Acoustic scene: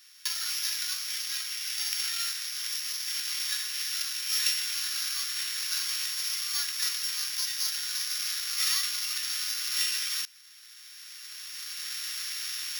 crowded indoor